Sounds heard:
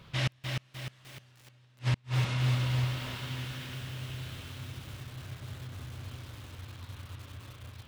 motorcycle, motor vehicle (road), vehicle